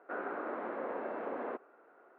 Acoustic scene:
subway station